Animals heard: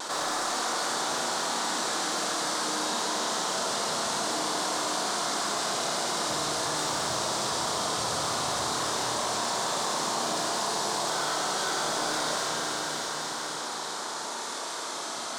American Crow